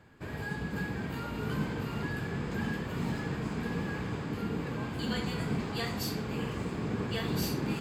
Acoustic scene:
subway